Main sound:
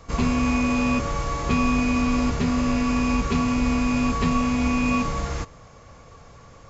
slide rail